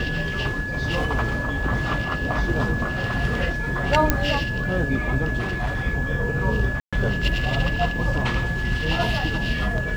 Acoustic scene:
crowded indoor